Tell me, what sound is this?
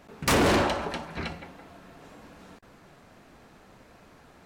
Door Slam
This is the sound of my dorm room door being slammed as heard from the hallway side
Recorded on a cannon camcorder
Door, Dorm, Loud, Room, Slam, Slamming